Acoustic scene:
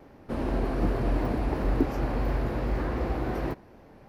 street